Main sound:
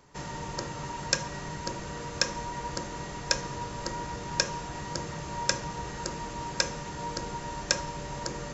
valve